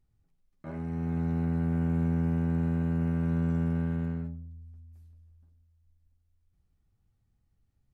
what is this
overall quality of single note - cello - E2
Part of the Good-sounds dataset of monophonic instrumental sounds.
instrument::cello
note::E
octave::2
midi note::28
good-sounds-id::1944